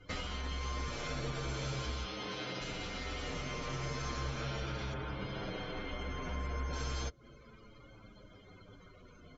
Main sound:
fan